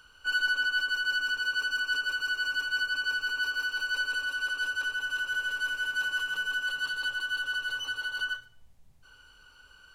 violin tremolo F#5
tremolo, violin